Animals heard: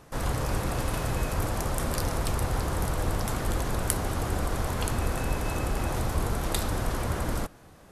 Tufted Titmouse